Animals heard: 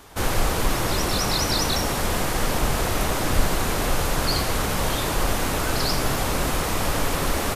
Dusky Flycatcher, MacGillivray's Warbler